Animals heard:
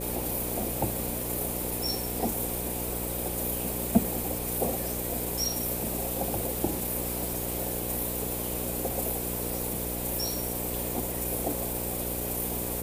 Cinnamon-chested Bee-eater